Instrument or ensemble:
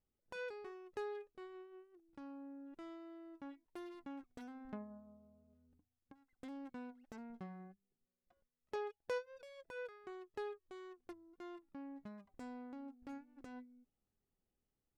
acoustic guitar